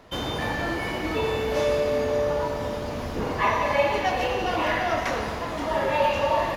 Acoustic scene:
subway station